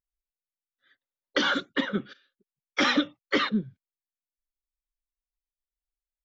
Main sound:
cough